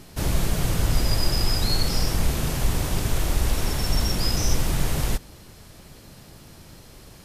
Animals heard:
Black-throated Green Warbler